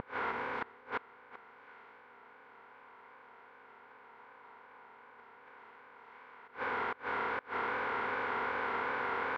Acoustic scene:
restroom